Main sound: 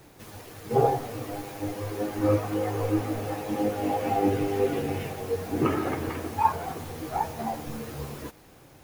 cough